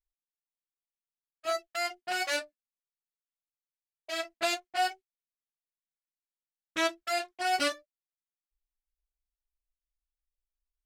14 saxes dL
Modern Roots Reggae 14 090 Bmin A Samples
Reggae, Roots